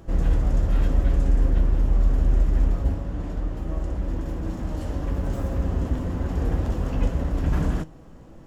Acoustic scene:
bus